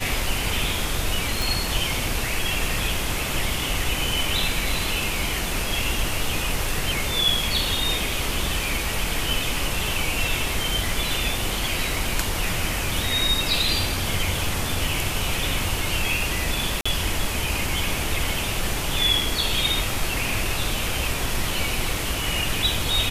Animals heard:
American Robin, Hermit Thrush